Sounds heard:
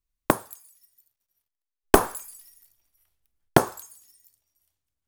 shatter, glass